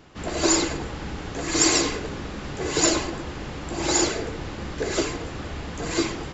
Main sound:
slide rail